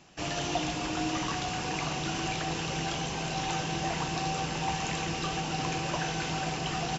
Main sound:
pump